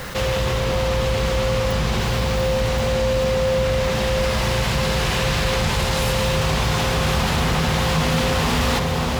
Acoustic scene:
elevator